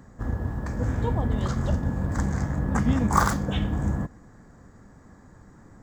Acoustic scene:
park